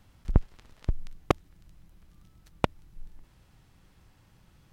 Short clicks, pops, and surface hiss all recorded from the same LP record.
noise, glitch, record, analog